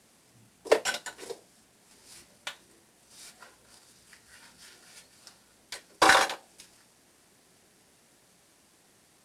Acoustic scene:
kitchen